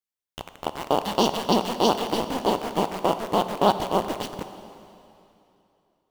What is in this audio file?
Contact mic edge rubbed against power button texture of a Motorola Moto X.